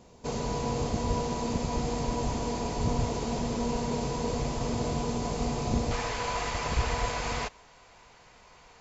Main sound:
fan